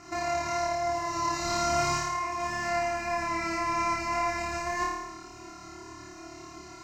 mono recording of a bee-fly. Sennheiser ME62 into iRiver H120 / grabacion de un bombílido